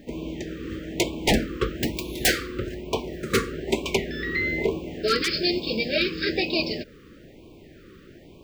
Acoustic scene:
kitchen